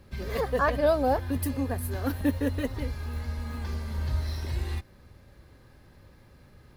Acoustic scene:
car